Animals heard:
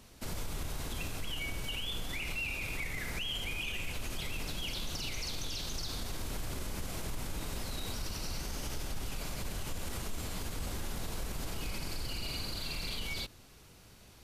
American Robin, Black-throated Blue Warbler, Ovenbird, Pine Warbler, Rose-breasted Grosbeak, Scarlet Tanager